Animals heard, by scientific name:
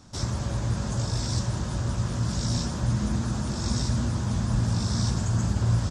Neotibicen robinsonianus